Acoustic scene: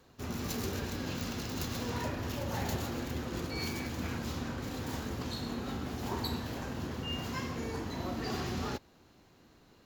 subway station